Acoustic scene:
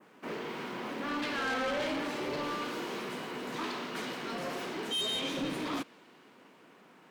subway station